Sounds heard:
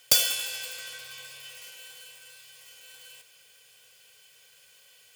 hi-hat, cymbal, percussion, musical instrument, music